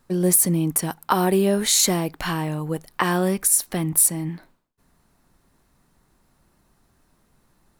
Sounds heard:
female speech and woman speaking, speech, human voice